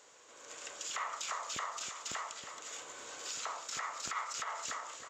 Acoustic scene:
kitchen